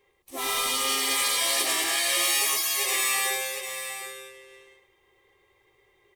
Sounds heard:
harmonica, musical instrument, music